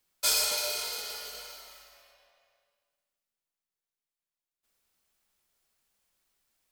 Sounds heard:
hi-hat, cymbal, percussion, musical instrument, music